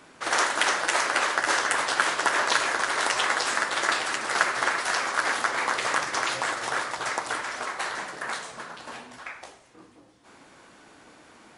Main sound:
clapping